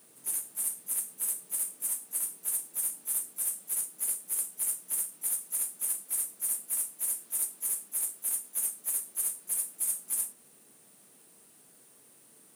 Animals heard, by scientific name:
Liara magna